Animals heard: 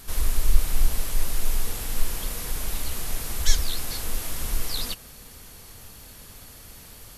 Eurasian Skylark, Hawaii Amakihi